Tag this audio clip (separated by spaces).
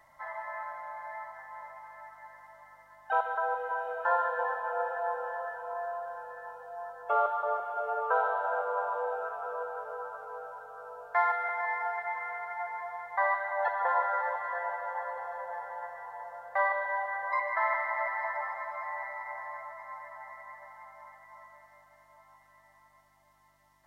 IDM lo-fi warp-label